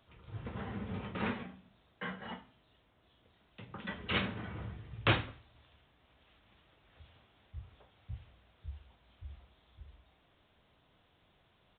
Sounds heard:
cutlery dishes, footsteps, wardrobe drawer open close